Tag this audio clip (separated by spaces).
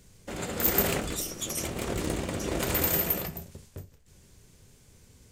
floor rusty chain quiet dark muffled dungeon drag metal squeak vent